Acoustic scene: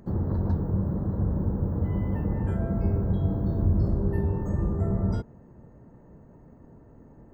car